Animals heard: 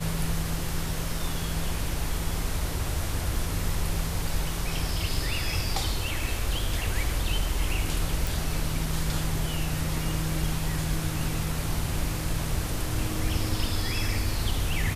Black-headed Grosbeak, Orange-crowned Warbler